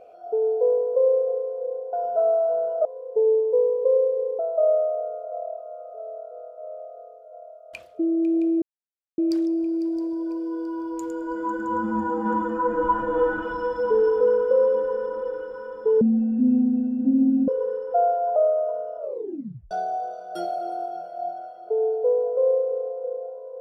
Wicked and mysterious music
Music I made in GarageBand to Victors Crypt but you can use it to whatever :)
I thinks it suits very good to suspence, something very mysterious, spooky. Hope you like it!
drama, intro, delusion, ghost, frightful, suspense, fearful, hell, macabre, anxious, creepy, phantom, Eerie, thrill, scary, dramatic, fear, terrifying, horror, haunted, sinister, bogey, background-sound, nightmare, Gothic, terror, spooky